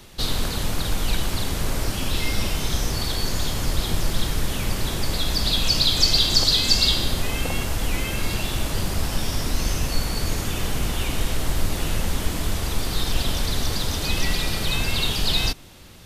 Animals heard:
Black-throated Green Warbler, Ovenbird, Red-breasted Nuthatch, Wood Thrush